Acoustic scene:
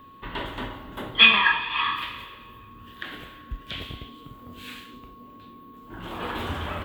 elevator